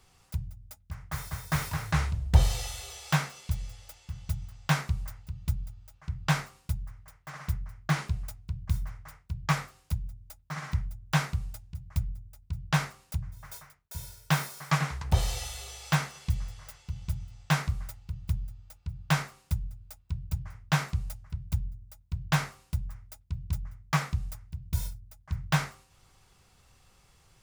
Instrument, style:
drum kit, hiphop